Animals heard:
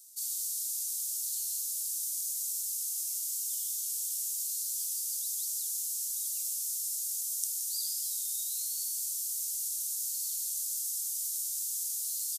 Blue-headed Vireo, Chestnut-sided Warbler, Eastern Wood pewee, Veery